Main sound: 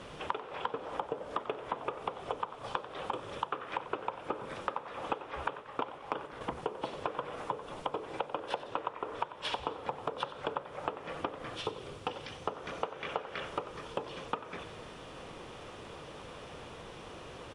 hammer